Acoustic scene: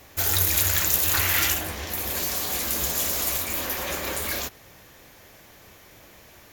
restroom